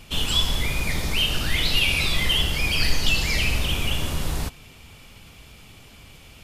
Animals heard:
Red-eyed Vireo, Rose-breasted Grosbeak